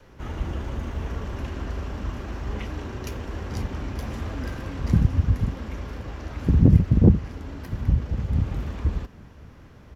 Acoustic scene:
street